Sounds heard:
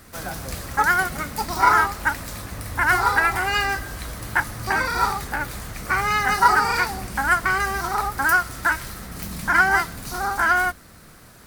fowl, livestock and farm animals and working animals, animal